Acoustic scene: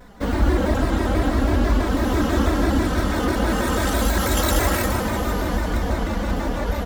street